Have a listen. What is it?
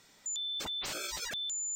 New New Empyrean
healthy, ringtone, robot, ambient, rain, bleep